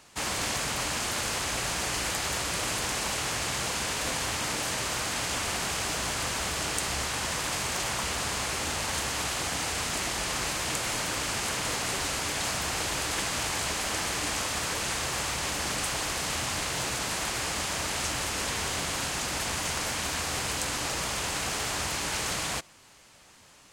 RAIN STREET 5-22-2013
Moderately heavy late night rainstorm recorded 22 May 2013 outside my house in Beaverton, Oregon. Character is general background rain on distant pavement and in trees, with a few close-up dripping and flowing sounds near the mic.
Recorded with Canon T4i DSLR & PolarPro stereo mic. Track stripped out with Quicktime Pro.